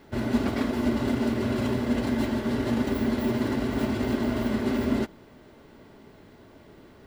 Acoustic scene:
kitchen